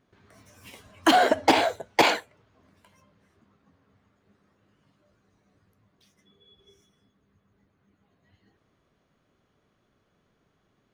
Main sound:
cough